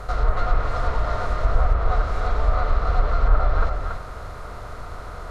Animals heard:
Canada Goose